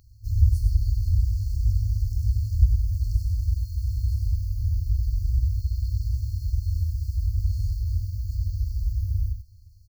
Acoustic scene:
park